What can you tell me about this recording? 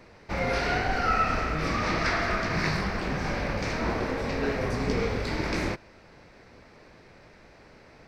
Binaural recording of an airport lounge using some Aevox binaural microphones and an Olympus LS10 recorder.